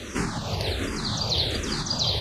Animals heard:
Ovenbird